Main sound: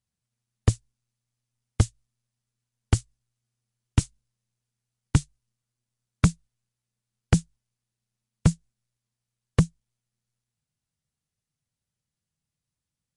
drums